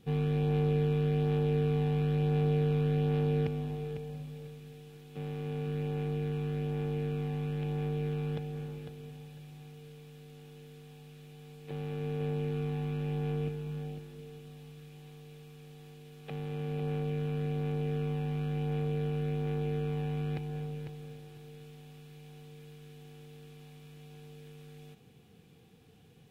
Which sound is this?
Distorted guitar rumble.
Recorded on band repetition.
We recorded our compositions to listen it by side. This is just some rumbles on the start and end of records.
electric, rumble